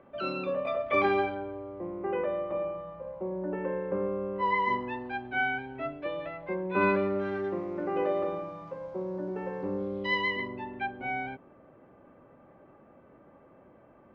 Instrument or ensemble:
accompanied violin